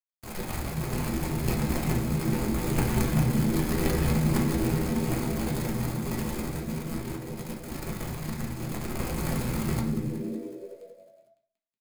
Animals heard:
Red-breasted Nuthatch